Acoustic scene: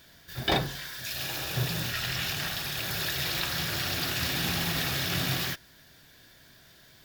kitchen